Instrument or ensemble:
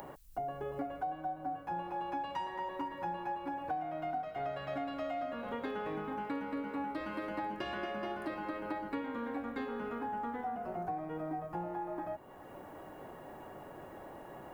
solo piano